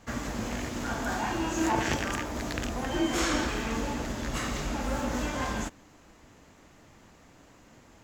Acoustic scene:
subway station